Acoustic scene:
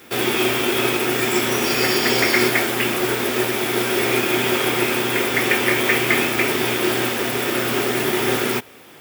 park